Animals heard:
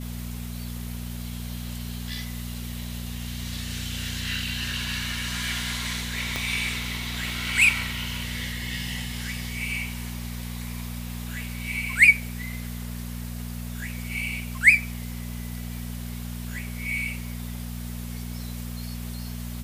Slate-colored Boubou